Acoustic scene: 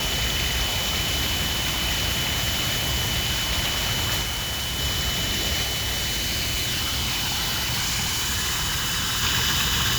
park